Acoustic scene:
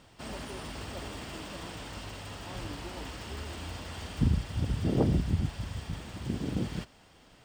street